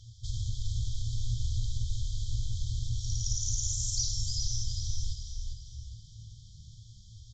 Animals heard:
Black-throated Green Warbler, Northern Parula